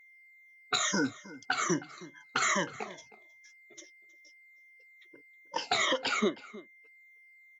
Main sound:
cough